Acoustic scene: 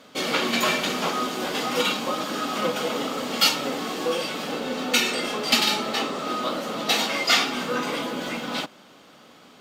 cafe